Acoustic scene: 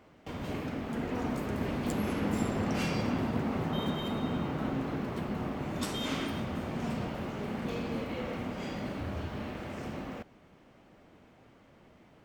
subway station